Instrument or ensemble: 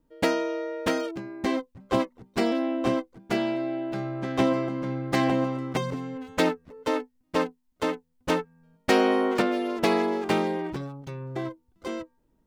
acoustic guitar